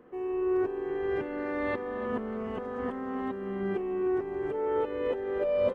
aria.remix
The opening part is taken from the end of the composition. Then four notes which are (IMO) central to this piece. It follows a fragment with pitch freely bent and an ending bar with fast tempo. The whole mix was finally added some echo.